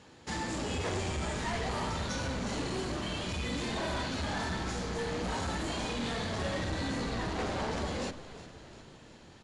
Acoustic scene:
cafe